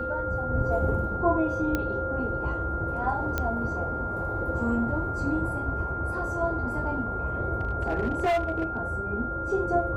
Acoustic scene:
bus